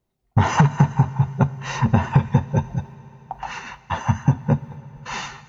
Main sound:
laughter